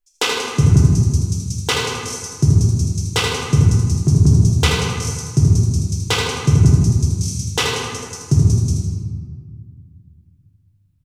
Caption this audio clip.
Hip-Hop Drum Loop - 163bpm
Hip-hop drum loop at 163bpm